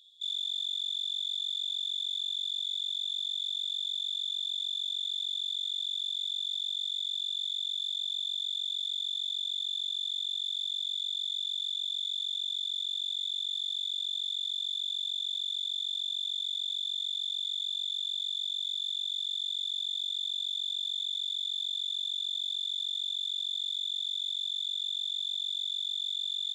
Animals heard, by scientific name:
Oecanthus dulcisonans